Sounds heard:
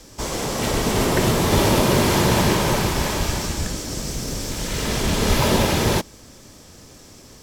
waves and surf, water, ocean